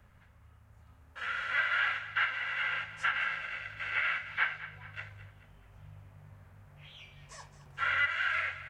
Papuan Hornbill 3
The harsh call of the Papuan Hornbill. Recorded at Le Jardin D'Oiseaux Tropicale in Provence.